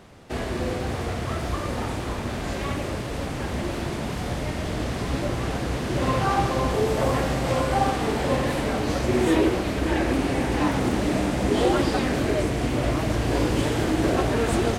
Medellin Metro Busy Frequent Walla AmbiX
Ambience and walla from a Medellin's metro station with frequent trains passing by AmbiX Recorded with Zoom H3-VR.
Busy-Subway, Walla, Ambience, Crowd, Metro, Waiting-Subway